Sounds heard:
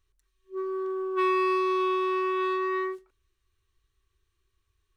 wind instrument and woodwind instrument, musical instrument, music